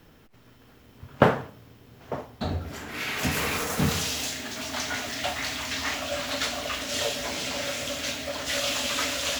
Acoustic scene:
restroom